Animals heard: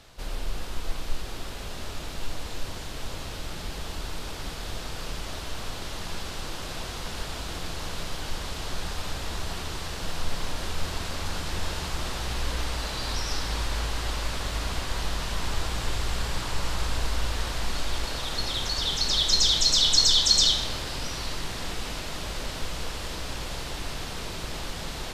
Magnolia Warbler, Ovenbird